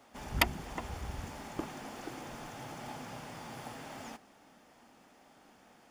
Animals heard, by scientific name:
Pseudochorthippus parallelus